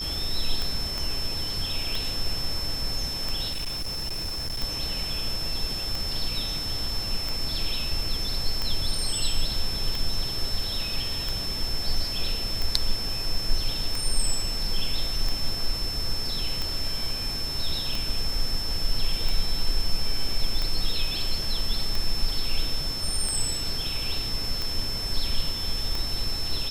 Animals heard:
American Robin, Black-throated Green Warbler, Blue Jay, Common Yellowthroat, Eastern Wood pewee, Red-eyed Vireo